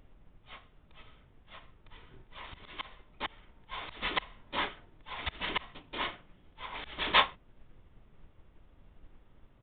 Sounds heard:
engine